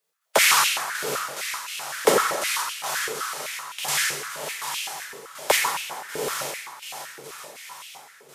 SNARE (EDM)
This is a decent snare I made on my own using a bunch of presets in FL Studio. I mixed and modified them in my own way.
pryda, edm